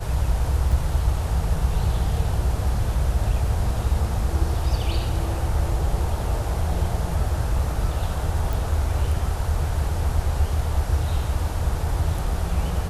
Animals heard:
Red-eyed Vireo